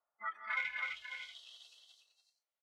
essen mysounds manei
one marble rolling on the table
Essen, germany, mysound, object